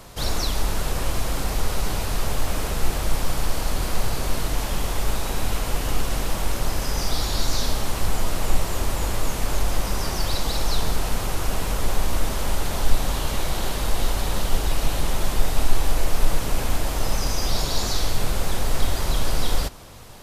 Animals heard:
Black-and-white Warbler, Chestnut-sided Warbler, Ovenbird